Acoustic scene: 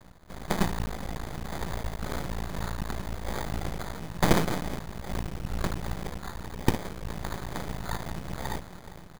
residential area